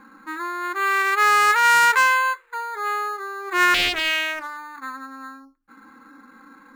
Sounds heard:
trumpet, brass instrument, musical instrument, music